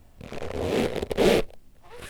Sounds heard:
squeak